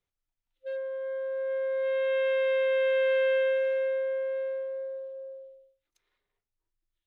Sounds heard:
wind instrument and woodwind instrument, musical instrument, music